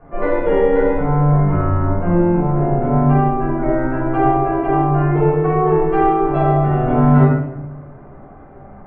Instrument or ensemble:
solo piano